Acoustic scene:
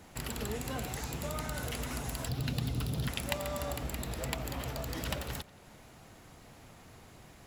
crowded indoor